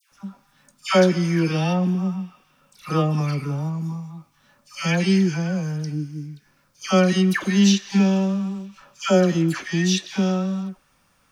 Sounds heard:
singing, human voice